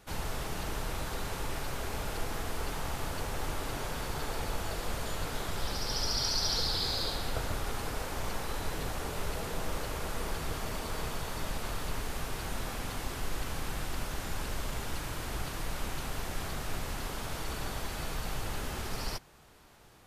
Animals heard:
Dark-eyed Junco, Ovenbird, Pine Warbler